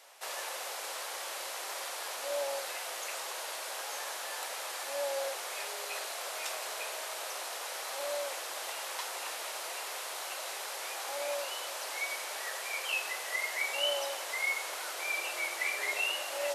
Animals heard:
Yellow-backed Oriole, unidentified bird